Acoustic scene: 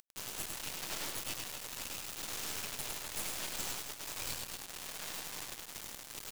subway